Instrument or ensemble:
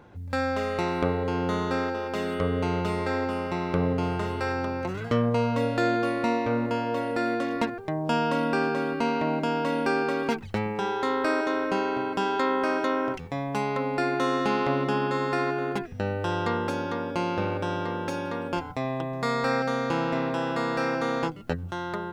acoustic guitar